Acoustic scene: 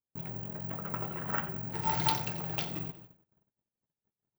restroom